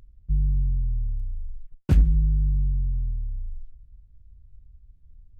FATSUBKICK 198046EDITED
bass, club, deep, dnb, drop, drum, dubstep, effect, fall, fat, kick, low, sub, subby, trance, wobble